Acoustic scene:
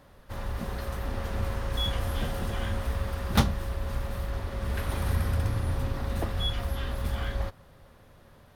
bus